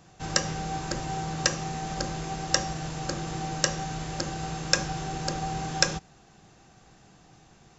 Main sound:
valve